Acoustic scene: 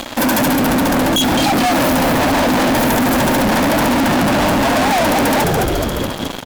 bus